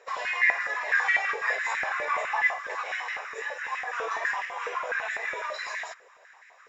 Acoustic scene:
crowded indoor